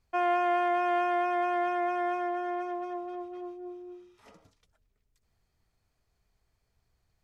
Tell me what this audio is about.
Tenor Sax f3 v95
The format is ready to use in sampletank but obviously can be imported to other samplers. The collection includes multiple articulations for a realistic performance.
saxophone, tenor-sax, sampled-instruments, woodwind, sax, jazz, vst